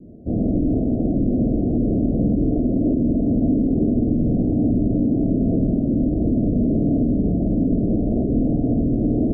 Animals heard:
Tufted Titmouse